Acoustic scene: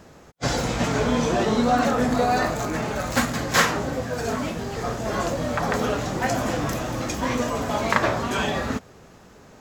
restaurant